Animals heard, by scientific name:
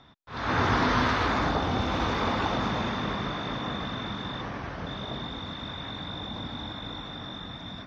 Oecanthus dulcisonans